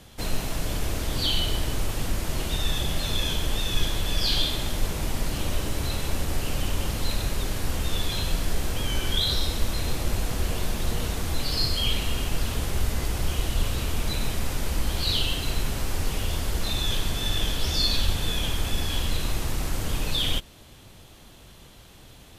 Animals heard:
Blue Jay, Blue-headed Vireo